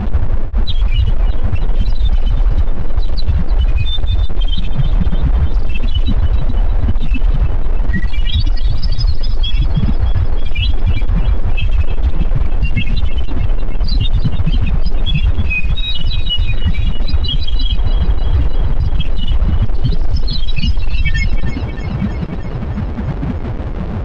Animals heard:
Black-and-white Warbler, Chestnut-sided Warbler, Common Yellowthroat, Hermit Thrush, Red-eyed Vireo, Wood Thrush